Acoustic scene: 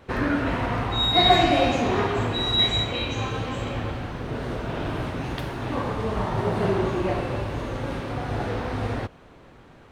subway station